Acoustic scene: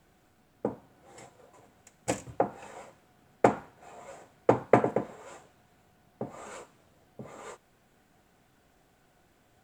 kitchen